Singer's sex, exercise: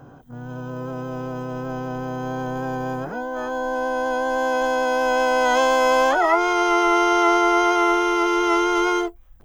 male, long tones